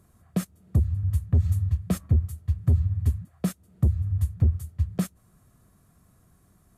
78bpm madcrew
78 bpm quite slow hiphop/breakbeat loop